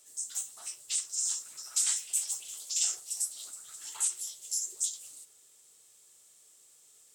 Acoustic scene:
restroom